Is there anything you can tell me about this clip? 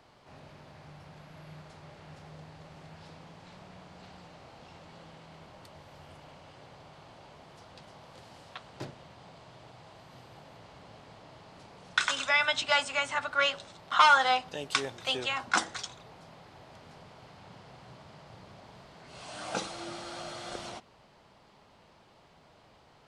Some files were normalized and some have bass frequencies rolled off due to abnormal wind noise.
field-recording, pneumatic, stereo, tube